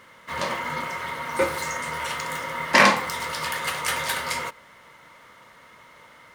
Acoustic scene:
restroom